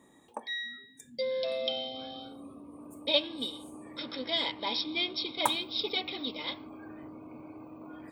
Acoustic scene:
kitchen